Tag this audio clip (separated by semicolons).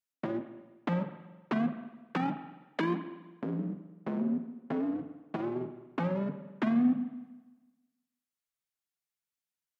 8bit; aua; boo; enemy; fail; game; gaming; mario; ouch; push; ram; super; wrong